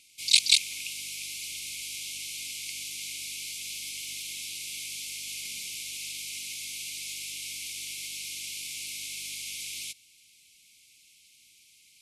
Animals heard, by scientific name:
Pholidoptera stankoi